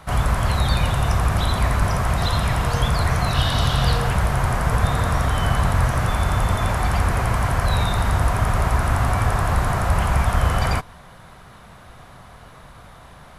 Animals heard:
American Robin, Gray Catbird, Red-winged Blackbird